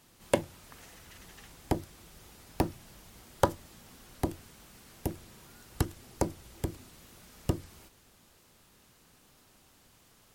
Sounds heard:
tap